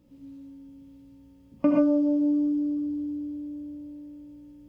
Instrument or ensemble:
electric guitar